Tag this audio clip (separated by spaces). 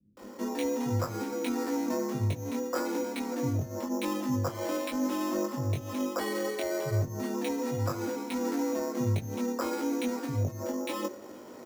beats loops percs music acoustic lofi guitar lo-fi loop drum-loop drum groovy song